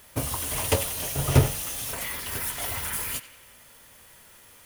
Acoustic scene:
kitchen